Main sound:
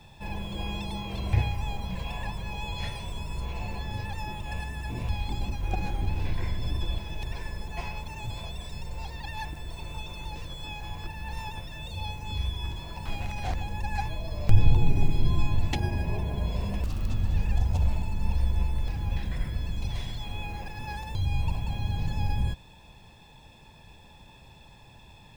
mosquito